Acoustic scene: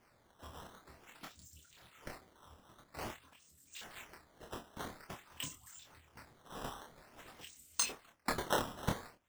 kitchen